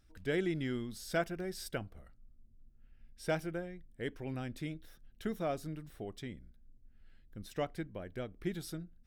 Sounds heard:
male speech and man speaking, speech, human voice